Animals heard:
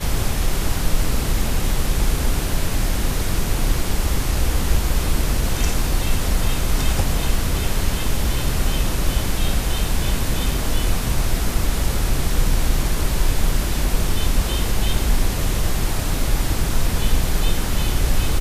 Red-breasted Nuthatch